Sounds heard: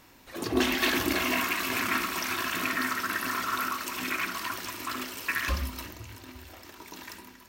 toilet flush, domestic sounds and home sounds